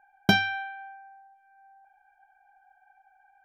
A 1-shot sample taken of a Yamaha Eterna classical acoustic guitar, recorded with a CAD E100 microphone.
Notes for samples in this pack:
Included are both finger-plucked note performances, and fingered fret noise effects. The note performances are from various fret positions across the playing range of the instrument. Each position has 5 velocity layers per note.
Naming conventions for note samples is as follows:
GtrClass-[fret position]f,[string number]s([MIDI note number])~v[velocity number 1-5]
Fret positions with the designation [N#] indicate "negative fret", which are samples of the low E string detuned down in relation to their open standard-tuned (unfretted) note.
The note performance samples contain a crossfade-looped region at the end of each file. Just enable looping, set the sample player's sustain parameter to 0% and use the decay and/or release parameter to fade the
sample out as needed.
Loop regions are as follows:
[200,000-249,999]:
GtrClass-N5f,6s(35)